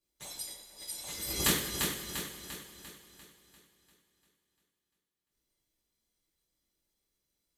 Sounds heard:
shatter, glass